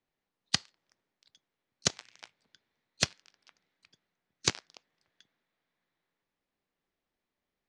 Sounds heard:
fire